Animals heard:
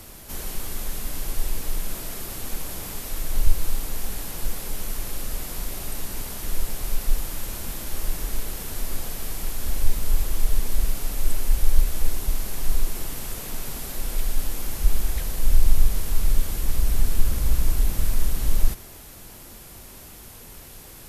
Gray-crowned Rosy-Finch, White-crowned Sparrow